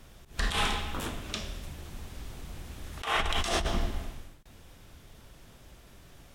Door open and close recorded in 1 meter distance
MD Sony recorded with Sony MD Stereorecoder
Fieldrecorder, Feldaufnahme, Atmos, Ambi, atmosphere, Atmosphäre, Sony Microfons Mikrofone, Sony MD Recorder